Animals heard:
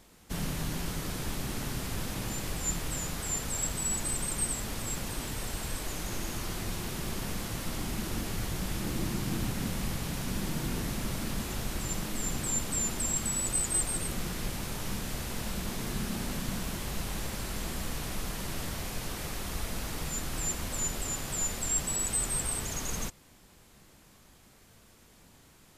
Golden-crowned Kinglet